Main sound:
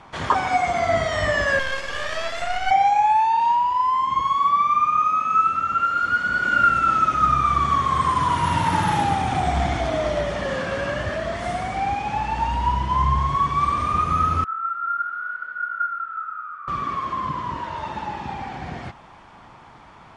siren